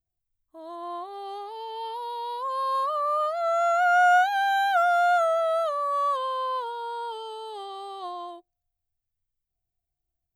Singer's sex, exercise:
female, scales